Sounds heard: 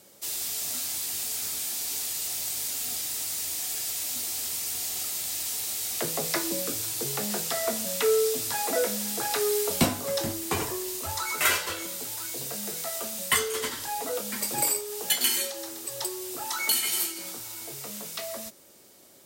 cutlery dishes, phone ringing, running water